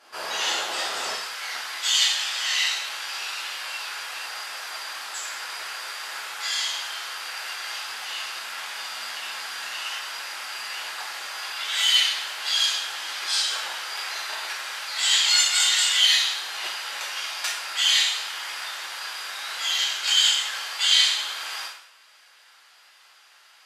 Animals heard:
Crimson-fronted Parakeet, Rufous-capped Warbler